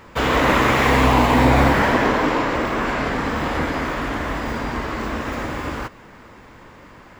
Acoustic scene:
street